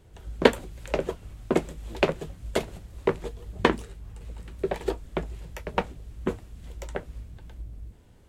Footsteps on Wood Floor